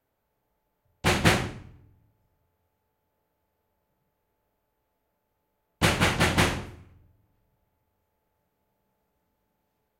knocking on metalic door
knocking tree times on a metalic door, close up, several takes.
Note that a small electric rumble should be removed
France, 2018
recorded with Schoeps AB ORTF
recorded on Nagra Ares BB
knocking, metalic, door, knock, knocks